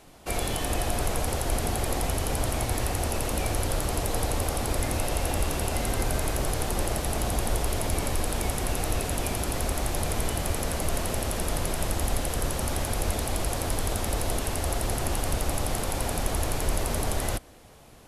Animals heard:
Wood Thrush